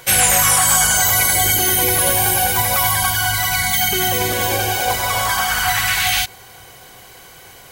HV-TheUrgence
Like something deep in the universe coming at us. Halfway there is a dark rhythm joining the sound.
Made with Nlog PolySynth and B-step sequencer, recorded with Audio HiJack, edited with WavePad, all on a Mac Pro.
sfx, universe, soundfx